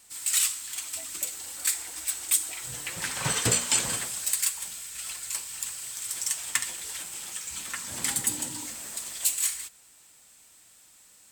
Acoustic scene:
kitchen